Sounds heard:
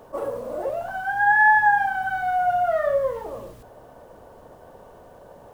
dog, domestic animals and pets, animal